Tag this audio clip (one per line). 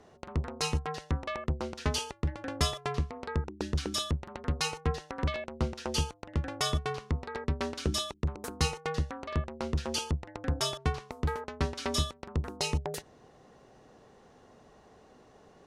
loop
beat
rhythm
polyrhythm
synth
modular
drum
electronic
synthesizer